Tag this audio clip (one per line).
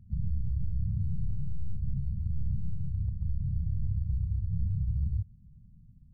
experimental
mix
noise
soundeffect